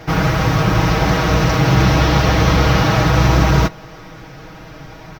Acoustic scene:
residential area